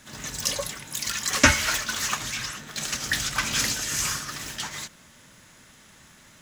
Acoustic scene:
kitchen